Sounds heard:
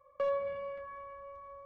piano, keyboard (musical), musical instrument, music